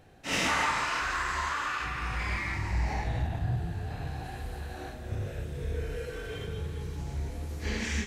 POYARD BERTRAND 2018 2019 LAUGH
LAUGH
In this sound it’s a register laugh with transformation. It’s to have a more complexe song. And the goal is also to have darkest laugh than the original.
Descriptif selon la typologie de Schaeffer
Masse : Groupe de son
Timbre harmonique : terne lointain acide
Grain : rugueux
Allure : Pas de vibrato
Dynamique : violente
Profil mélodique : serpentine
Profil de masse : Site
laugh, evil, joker, mad